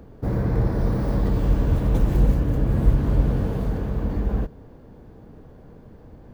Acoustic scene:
car